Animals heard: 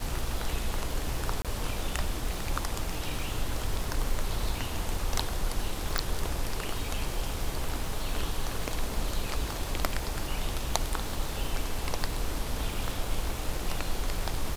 Red-eyed Vireo